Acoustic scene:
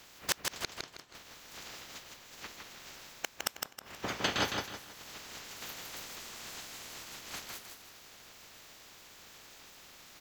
kitchen